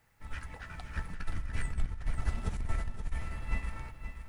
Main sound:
siren